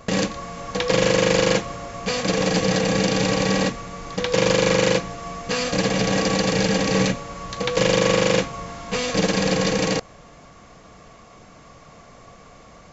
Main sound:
slide rail